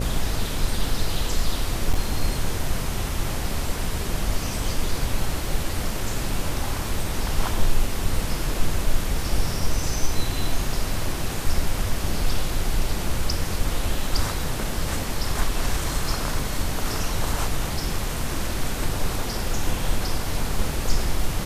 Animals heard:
Black-throated Green Warbler, Ovenbird